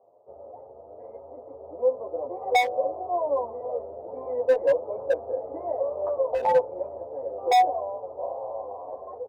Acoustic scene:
car